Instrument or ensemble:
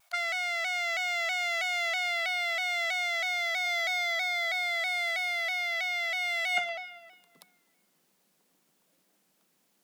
accordion